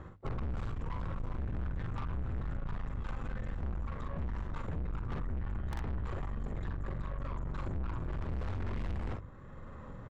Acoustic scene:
car